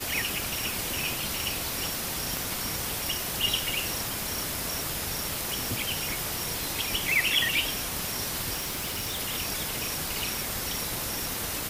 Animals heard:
Common Bulbul